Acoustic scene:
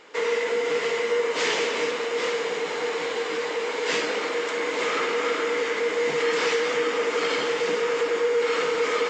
subway